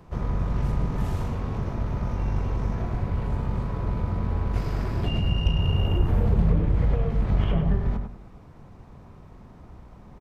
Central Line to Ealing Broadway
Recording of the train from central London out West to Ealing. Includes the recorded announcements and closing-door chimes, and the noise of the rails. Ends as the train stops at Shepherd's Bush.
london, london-underground, subway, train